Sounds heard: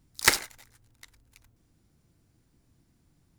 crushing